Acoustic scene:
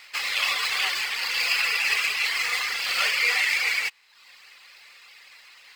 subway station